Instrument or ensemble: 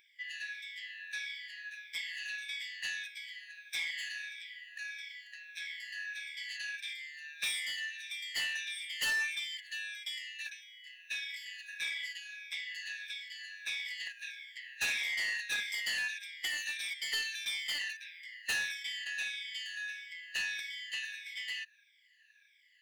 acoustic guitar